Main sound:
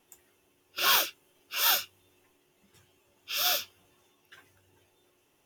sniff